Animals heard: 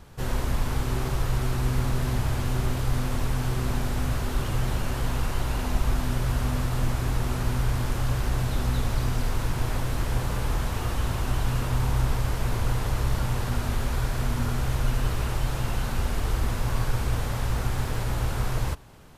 Tufted Titmouse